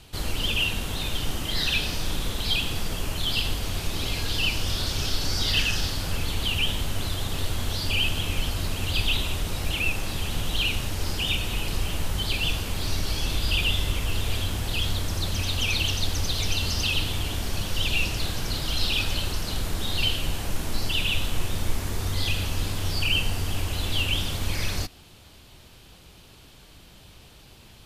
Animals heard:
Ovenbird, Red-eyed Vireo